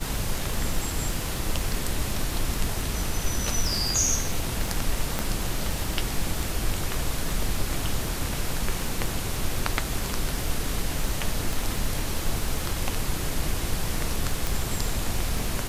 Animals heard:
Black-throated Green Warbler, Golden-crowned Kinglet